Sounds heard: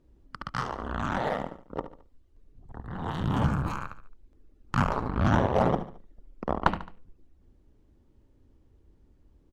zipper (clothing), domestic sounds and home sounds